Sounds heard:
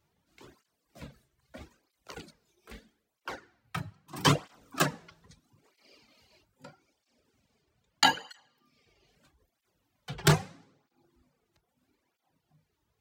cutlery dishes, footsteps, microwave